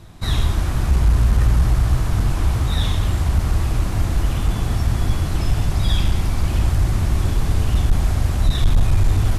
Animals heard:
Northern Flicker